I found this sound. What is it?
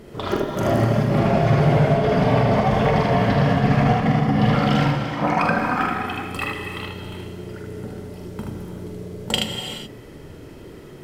Water draining
Water going down a sink drain.